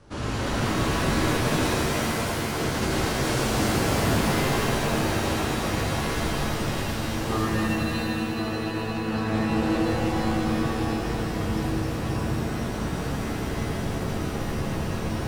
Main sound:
waves